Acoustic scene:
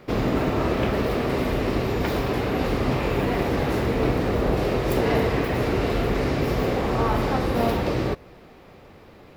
subway station